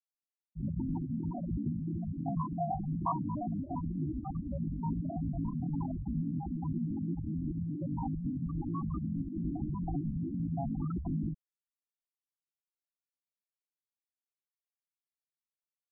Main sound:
pump